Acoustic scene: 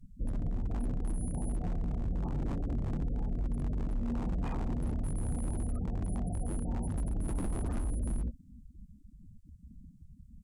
elevator